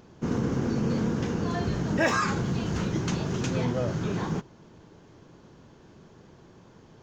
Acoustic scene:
subway